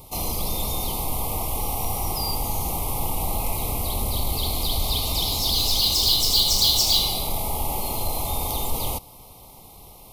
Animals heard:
Black-capped Chickadee, Black-throated Green Warbler, Chestnut-sided Warbler, Ovenbird